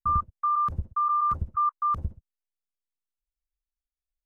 Sonido 1 Medio ejercicio 1
grave, sounds, acute